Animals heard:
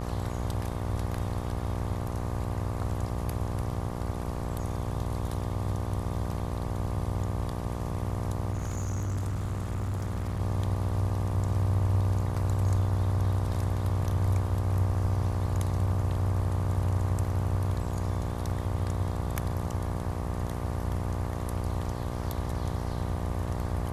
Blue-winged Warbler